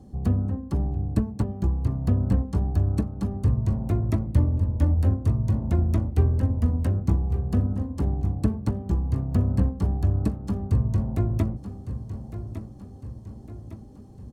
Merx (Market Song)
This is a song designed to augment the bustle of a market, town, or village-center. It is busy, but not intrusive and could be looped.
merchant, theme, video-game-music, video-game, market, fun, background